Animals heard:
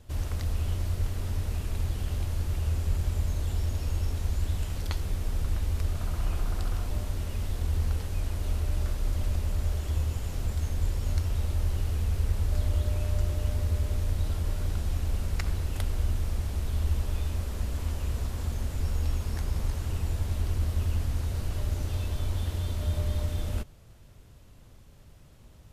Black-and-white Warbler, Black-capped Chickadee, Downy Woodpecker, Red-eyed Vireo